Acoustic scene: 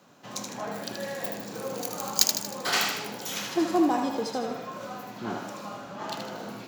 restaurant